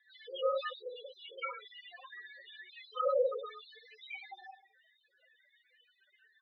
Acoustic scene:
restroom